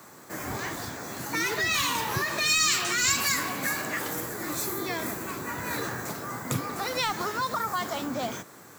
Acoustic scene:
park